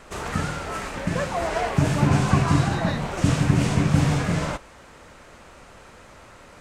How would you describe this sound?
LS 34256 HK WellWishing
At Well Wishing Festival, Lam Tsuen, Hong Kong. (Binaural, please use headset for 3D effect)
I recorded this binaural audio file during the 3rd day of the lunar calendar at Well Wishing Festival, held in Lam Tsuen, New Territories, Hong Kong.
Here, I’m standing in the middle of many people passing by while talking and chatting, and in the background, you can hear drummers following the dragon dancing.
Recorded in February 2019 with an Olympus LS-3 and Ohrwurm 3D binaural microphones.
Fade in/out and high pass filter at 60Hz -6dB/oct applied in Audacity.
ambience, field-recording, people, voices, religion, Chinese-New-year, religious, dragon-dance, binaural, Hong-Kong, festivities, atmosphere, crowd, dragon-dancing, Well-Wishing-Festival, Lam-Tsuen, soundscape